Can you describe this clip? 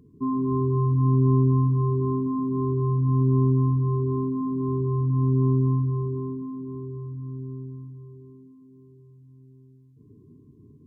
A high pitched chime sound that slowly fades out. Recorded with Ableton Live.
ambient, ring, chime, ding